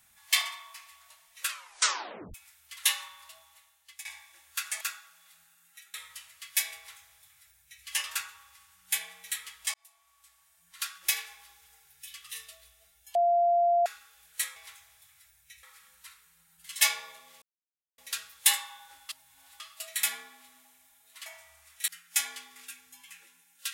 The underside of my car after ending a trip. Different parts are clicking at different rates as they cool. Kind of interesting. Might even be useful for something. Recorded with H4n and its built-in mics.